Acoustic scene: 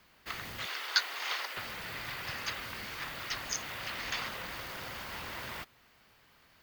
elevator